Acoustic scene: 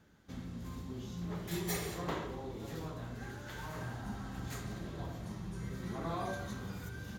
restaurant